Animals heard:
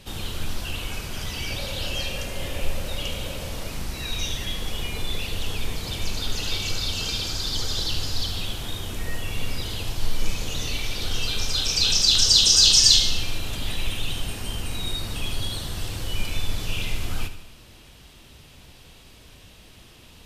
American Crow, American Robin, Black-capped Chickadee, Chestnut-sided Warbler, Ovenbird, Red-eyed Vireo, Veery, Wood Thrush